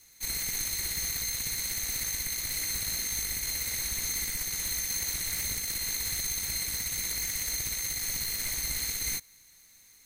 jump-scare
made in audacity very loud jumpscare
jumpscare, loud, screamer